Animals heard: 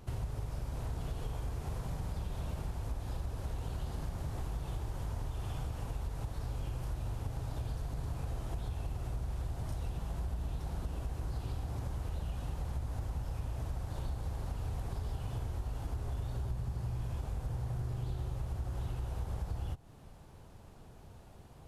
Red-eyed Vireo